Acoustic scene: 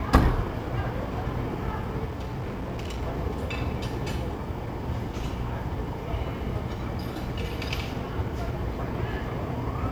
residential area